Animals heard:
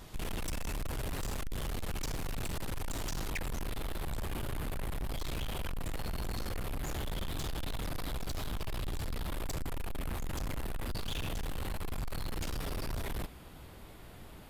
Black-capped Chickadee, Black-throated Blue Warbler, Black-throated Green Warbler, Ovenbird, Red-eyed Vireo